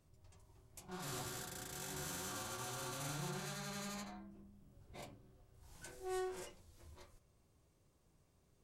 metal locker open close creaks slow groan
locker, creaks, close, groan, metal, open, slow